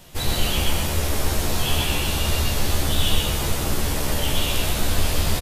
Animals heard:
American Robin, Red-eyed Vireo